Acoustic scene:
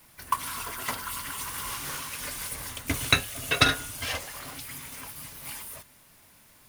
kitchen